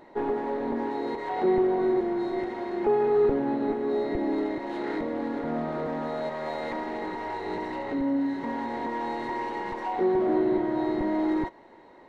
Ambient Piano Loop 54 (Ambiance)-(140 BPM)
Ambiance, atmosphere, effect, electronic, Enveloped, hop, Loop, Looping, Modulated, music, Piano, sample, sound, Sound-Design, stab, stabs, Synth, trip